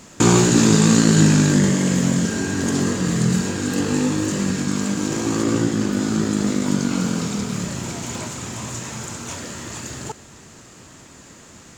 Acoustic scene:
residential area